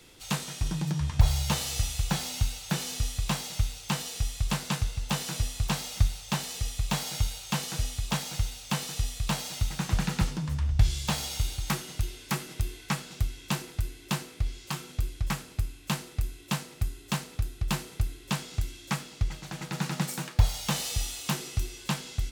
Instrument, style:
drum kit, rock